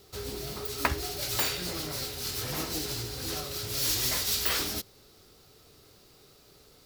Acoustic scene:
restaurant